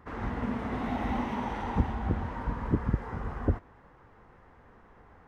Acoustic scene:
street